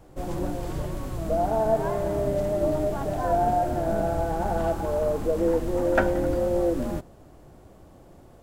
20070619 154452 moslim gebed
Muslim prayer audible in the rise fields around the Borobudur. Java, Indonesia.
- Recorded with iPod with iTalk internal mic.
indonesia, muslim, prayer